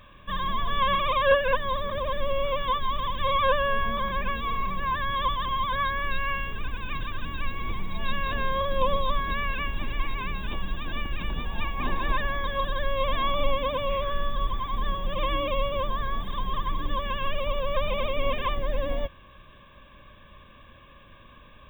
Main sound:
mosquito